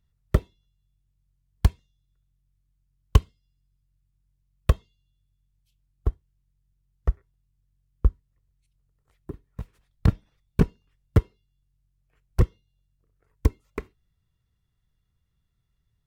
basketball catch
Catching basketball sound recorded with H5 Zoom with NTG-3 mic.